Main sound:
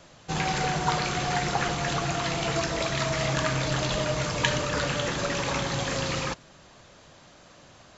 pump